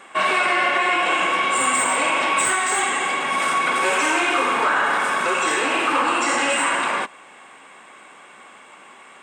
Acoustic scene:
subway station